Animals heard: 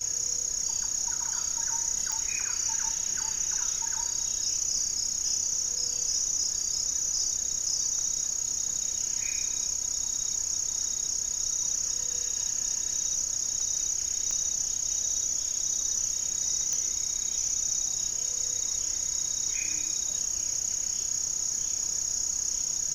Amazonian Trogon, Black-faced Antthrush, Buff-breasted Wren, Gray-fronted Dove, Plumbeous Antbird, Thrush-like Wren, unidentified bird